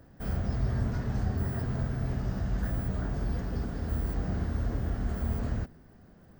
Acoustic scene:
bus